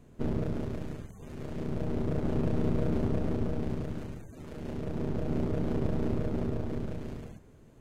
Machinery AH
Part of a Synthetic Machinery Audio Pack that i've created.
amSynth and a load of various Ladspa, LV2 filters used. Enjoy!
Machine, Machinery, Mechanical, Sci-fi, Synthetic